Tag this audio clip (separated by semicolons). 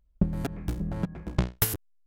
minimal; loop; reaktor; loops; bleep; techno; glitch; wavetable